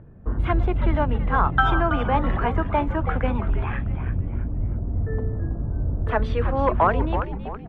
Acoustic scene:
car